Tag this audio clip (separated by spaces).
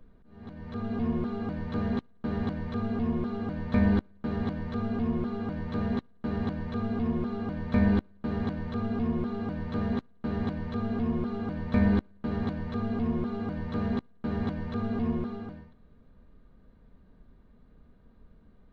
120bpm blip1 loop